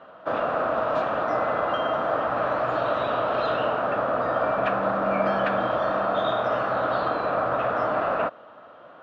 windy porch morning A
Breezy morning on my old porch. Highway noise, birds, and windchimes. Recorded with a Rode NT4 Mic into a Sound Devices Mixpre preamp into a Sony Hi-Md recorder. Transferred Digitally to Cubase For Editing.
austin, traffic, city, birds, chimes